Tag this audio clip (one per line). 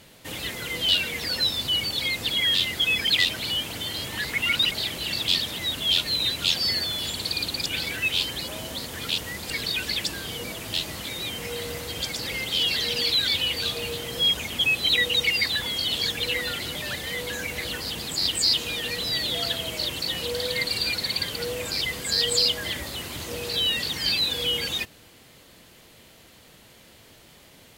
ambience
birds
country
doves
morning
peaceful